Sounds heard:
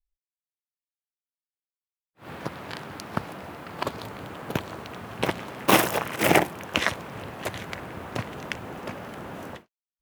walk and footsteps